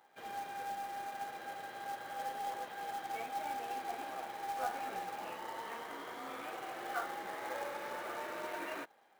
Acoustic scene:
subway